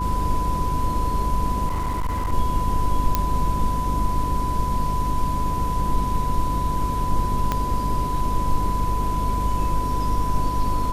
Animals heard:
Black-throated Green Warbler, Brown Creeper, Hermit Thrush